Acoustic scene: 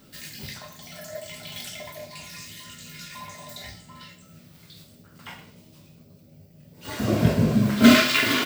restroom